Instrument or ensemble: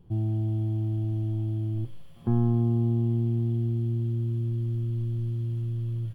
electric guitar